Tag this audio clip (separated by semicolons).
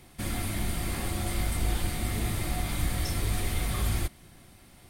room; indoors; wc; bathroom; tone; ambient